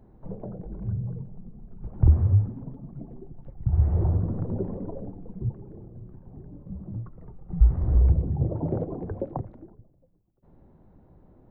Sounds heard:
ocean, water